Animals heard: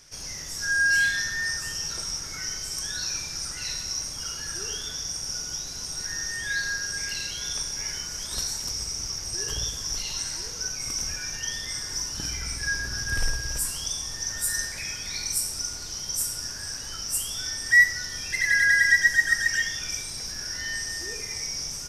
Amazonian Motmot, Black-faced Antthrush, Cinereous Tinamou, Cobalt-winged Parakeet, Hauxwell's Thrush, White-throated Toucan, unidentified bird